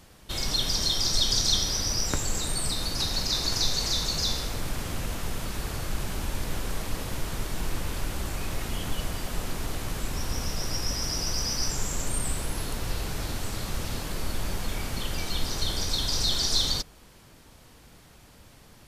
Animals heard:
Blackburnian Warbler, Ovenbird, Swainson's Thrush